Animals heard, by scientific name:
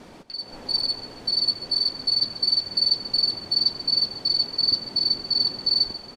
Gryllus bimaculatus